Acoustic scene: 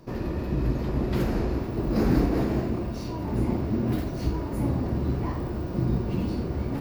subway